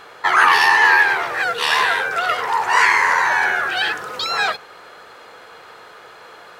This was recorded between 05:00 and 05:30 on the 6th August, 2018. The main birds that can be heard are black-headed gulls, with greylag geese. Other species include woodpigeons and Egyptian geese.
The recording was made with a Sennheiser K6/ME66 attached to a Zoom H5. The volume has not been altered (apart from some fades) and several recordings were put together. These were added in the order they were recorded. No noise reduction. Editing was completed using Audacity.